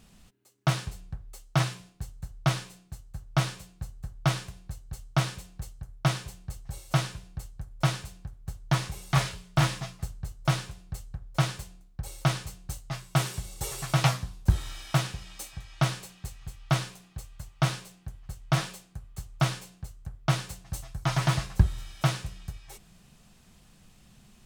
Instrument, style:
drum kit, rock